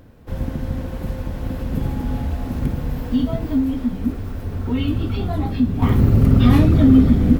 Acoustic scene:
bus